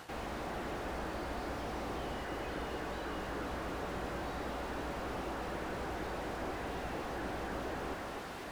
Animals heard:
Hermit Thrush, Northern Parula, Red-winged Blackbird